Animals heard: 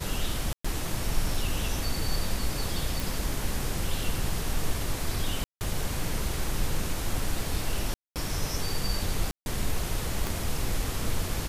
Black-throated Green Warbler, Red-eyed Vireo, Yellow-rumped Warbler